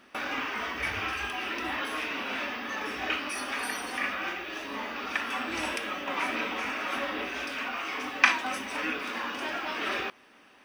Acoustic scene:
restaurant